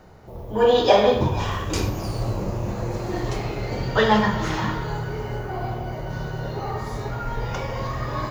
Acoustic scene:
elevator